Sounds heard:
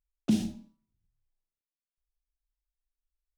snare drum, drum, percussion, musical instrument, music